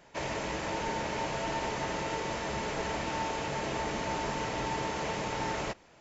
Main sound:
fan